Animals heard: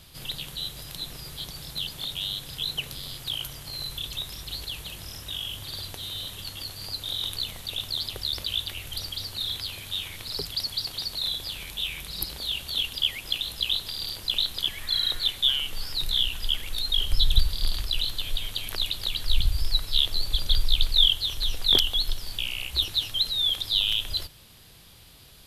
Erckel's Francolin, Eurasian Skylark